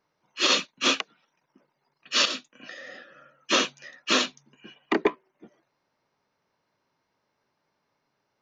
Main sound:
sniff